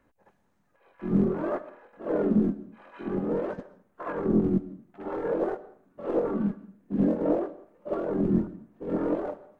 Just a little sound effect I did for my animation. I just used my voice and some editing skills in Adobe Audition CS6 and Audacity.